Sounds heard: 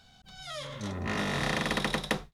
cupboard open or close, door, domestic sounds and home sounds